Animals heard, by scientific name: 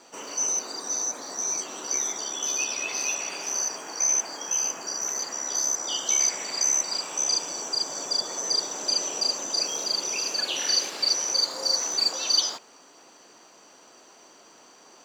Gryllus bimaculatus